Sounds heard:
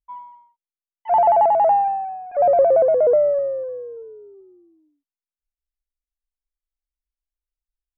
telephone, alarm